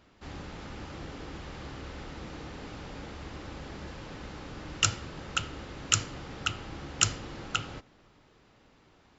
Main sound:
valve